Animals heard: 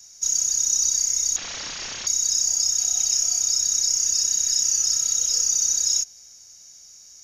Amazonian Trogon, Buff-breasted Wren, Gray-fronted Dove, Hauxwell's Thrush, Little Tinamou, Mealy Parrot